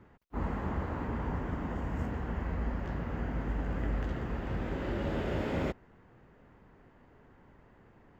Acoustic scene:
street